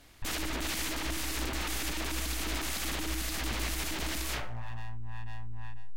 DJB 57 blast
Some Djembe samples distorted
dark, distorted, distortion, drone, experimental, noise, perc, sfx